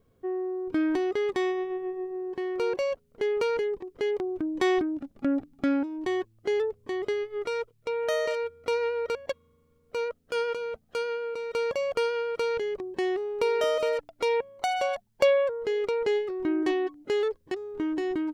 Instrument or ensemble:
acoustic guitar